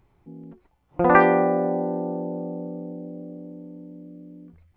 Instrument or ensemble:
electric guitar